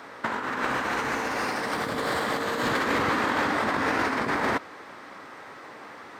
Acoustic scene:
street